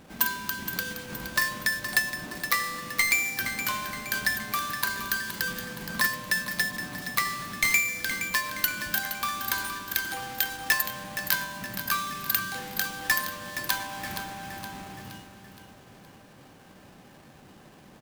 An automatic music box playing the french folk tune, "The Bridge of Avignon". Recorded with an iPhone 6 in a souvenir shop. EQ'd and added the tail of the file, reversed, to the initial wind-up.